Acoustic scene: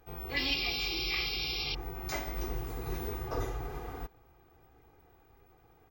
elevator